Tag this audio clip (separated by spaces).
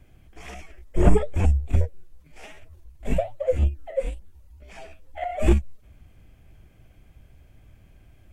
cry effects